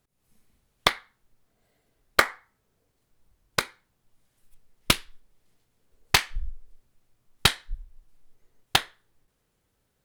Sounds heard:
clapping, hands